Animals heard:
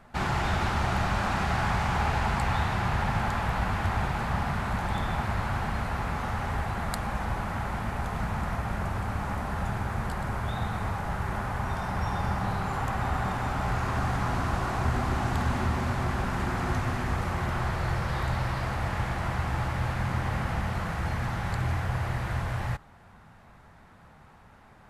Eastern Towhee, Song Sparrow